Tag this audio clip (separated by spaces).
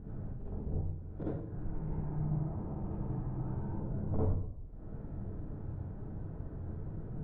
car door